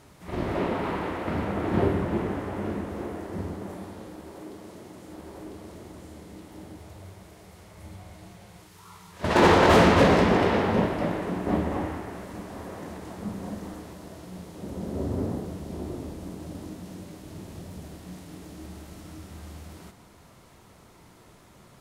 Santa Clara thunderstorm party
I took this recording from my room in a beautiful casa on the main square in Santa Clara. It was warm and not windy so I could keep the windows open during the storm, and eavesdrop on this little party, which seemed to warm up as the storm did.